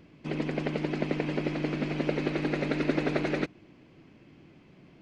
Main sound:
helicopter